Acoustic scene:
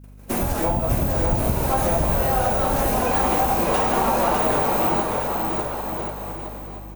cafe